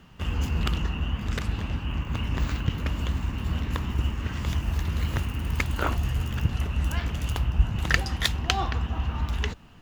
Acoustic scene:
park